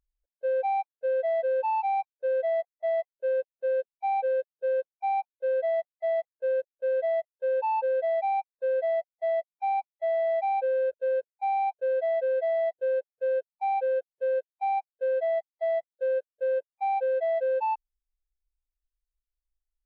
Pixel Flute Melody Loop
Useful for happy area and shops in pixel games
Thank you for the effort.
pixel, ocarina, flute, melody, music, happy, loop, game